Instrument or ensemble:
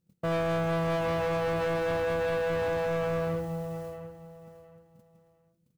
contrabass